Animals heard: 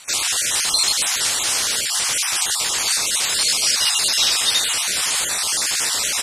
Hermit Thrush, Orange-crowned Warbler